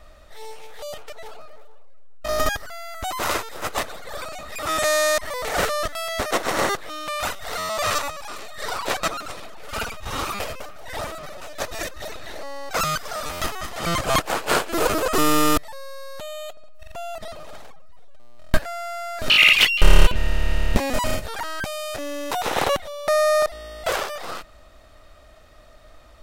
02 My cousin playing with our Mon0tendo walkie talkie
My cousin playing with a Nintendo-unit that sounds like a walkie-talkie.
silly, noise, glitch, useless, mangled, noise-dub, nifty